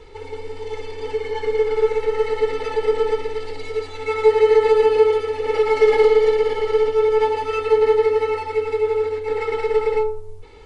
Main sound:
violin